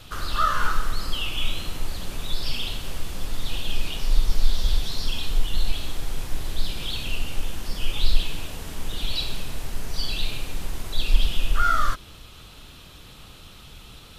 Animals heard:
American Crow, Eastern Wood pewee, Ovenbird, Red-eyed Vireo